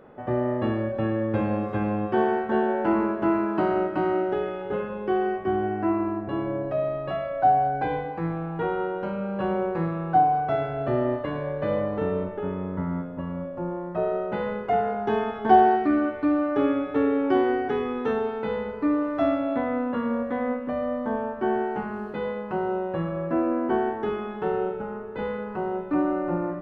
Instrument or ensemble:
solo piano